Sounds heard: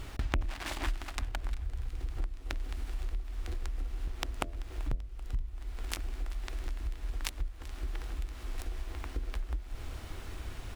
crackle